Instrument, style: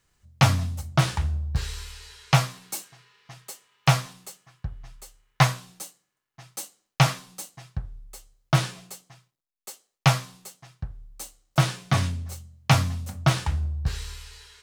drum kit, country